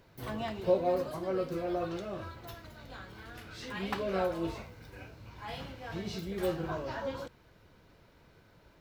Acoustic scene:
restaurant